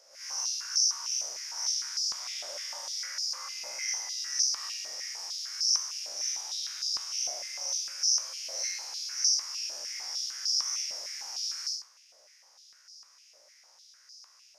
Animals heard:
Black-capped Becard, Black-faced Antthrush, Dusky-capped Greenlet, Gray Antbird, Hauxwell's Thrush, Plumbeous Pigeon, Thrush-like Wren